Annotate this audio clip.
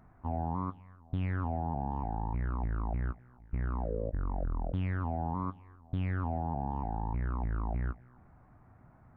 gl-electro-bass-loop-002
This loop is created using Image-Line Morphine synth plugin